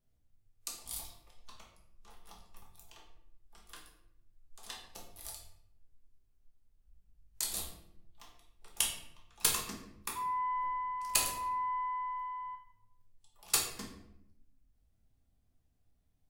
Auto Keys In Out Lock
Car key going in and out of ignition
Auto, Car, Keys, Lock